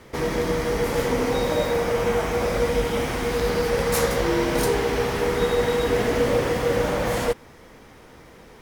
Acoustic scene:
subway station